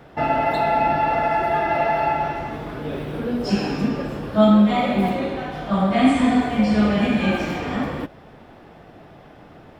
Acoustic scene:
subway station